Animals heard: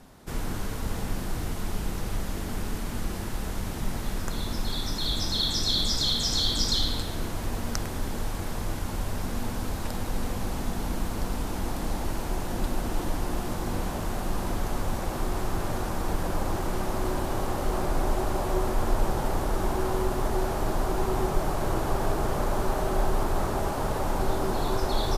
Ovenbird